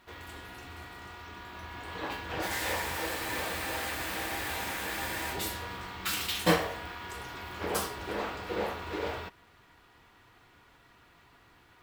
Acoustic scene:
restroom